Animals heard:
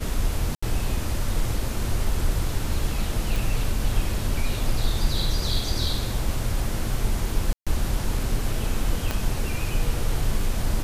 American Robin, Ovenbird